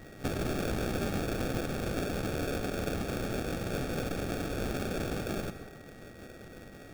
Wind blowing through the trees in a forest in Sweden at night. There is no rain, only wind blowing in the trees.
air, blowing, foliage, forest, leaves, night, trees, wind